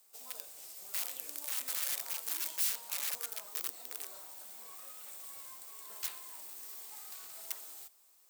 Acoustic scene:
restaurant